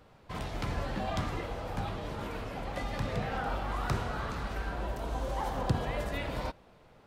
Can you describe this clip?
soundscape in USJ
At first, the cars pass through in front of the school. And then, the people were talking around and pass by us when we went through the school-yard. We walked up the stairs and pass through the playground, we heard children playing basketball. We heard the balls hit the ground and the children screaming and shouting. Beside that, there was a sound of repairing near the terrace. At the end, we arrived canteen and we heard the students talking.
playground, kids, children, shouting, basketball, school, canteen, playing, the-birds